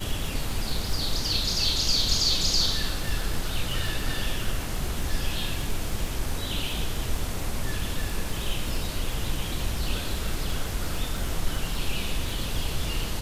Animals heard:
American Crow, Blue Jay, Ovenbird, Red-eyed Vireo